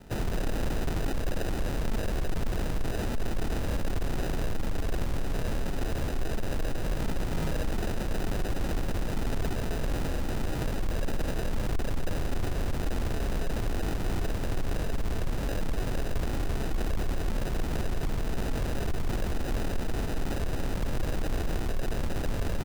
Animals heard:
Hermit Thrush